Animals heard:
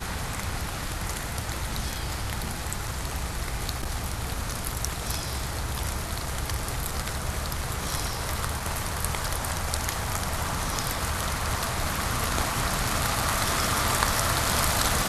Gray Catbird